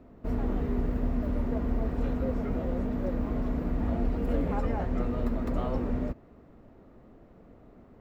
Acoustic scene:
bus